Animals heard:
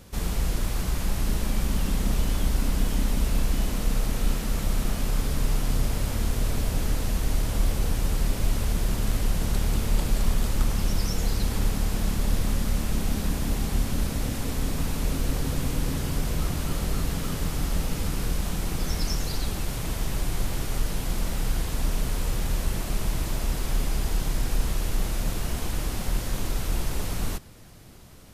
American Crow, Magnolia Warbler, Red-breasted Nuthatch